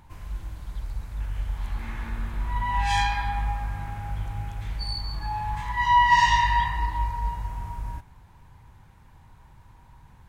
A recording of a metal windmill. You can hear the resonant sounds of a metal pole slowly going up and down, lightly rubbing on a metallic disc, changing in tempo, pitch and volume with the slight breeze that was powering the windmill.
I attached stereo microphones to the metallic structure for this recording. It is unprocessed. Recorded with a Zoom H2N